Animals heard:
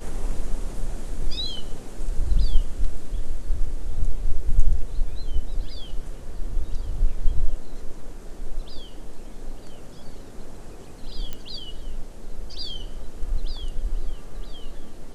Hawaii Amakihi